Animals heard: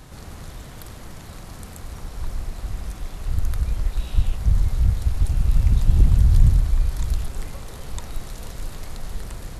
Red-winged Blackbird